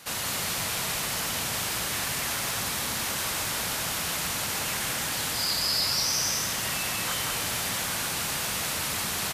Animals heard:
Black-throated Blue Warbler, Hermit Thrush